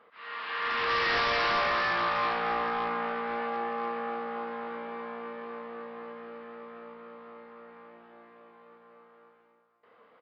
A thin, heavily distorted guitar chord with preverb effect.